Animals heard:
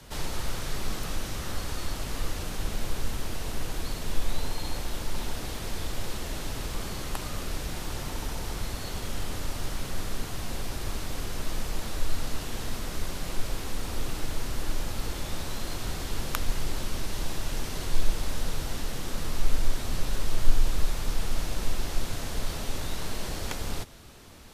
American Crow, Eastern Wood pewee, Ovenbird